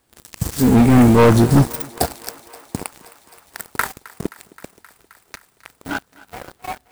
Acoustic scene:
park